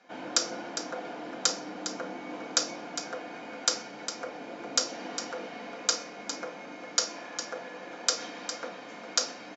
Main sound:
valve